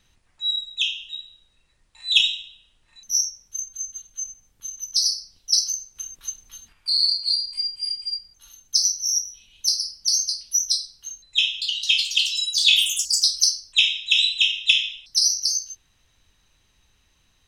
Question is: Genuine or ambient? The record will be more interesting if I say it's up to you to decide. Quite a good singer.